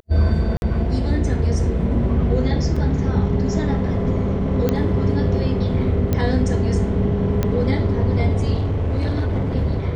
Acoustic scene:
bus